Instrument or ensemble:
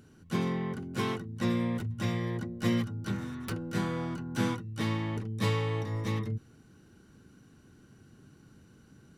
acoustic guitar